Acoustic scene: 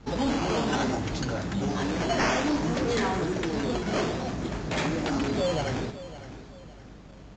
restaurant